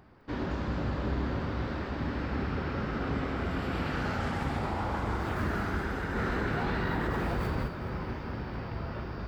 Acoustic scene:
street